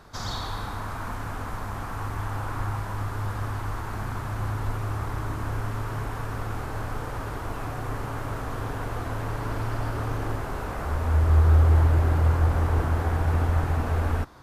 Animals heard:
Ovenbird